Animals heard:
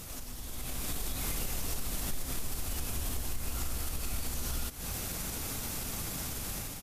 American Crow